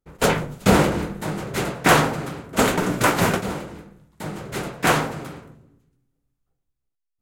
Metallinen kodinkone pyörii alas rappuja, metalli kolisee ja rämisee.
Paikka/Place: Suomi / Finland / Vihti
Aika/Date: 24.09.1993